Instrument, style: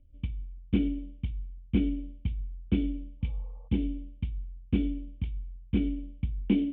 drum kit, rock